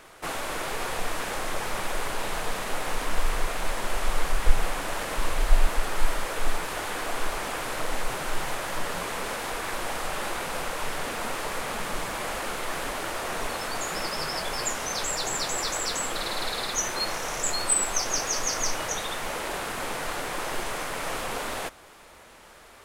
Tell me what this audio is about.
River Frome
Recorded in June 2015 just upstream from Scutt's Bridge, Rode. Water falling over weir at site of old mill. Some birdsong.
birds, nature